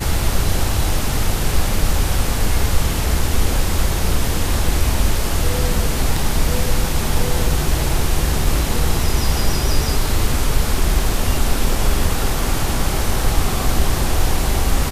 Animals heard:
Mourning Dove, Yellow-rumped Warbler